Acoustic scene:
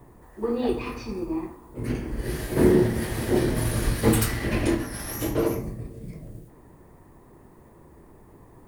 elevator